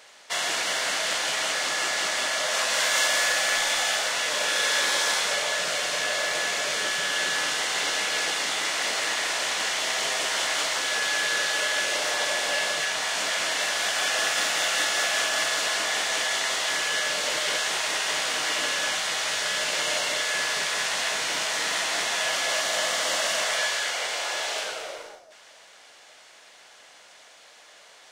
Just a standard issue hair dryer.
hair, dryer, personal